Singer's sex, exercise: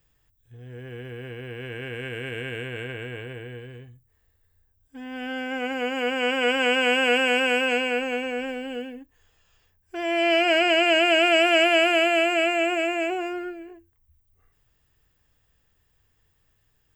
male, long tones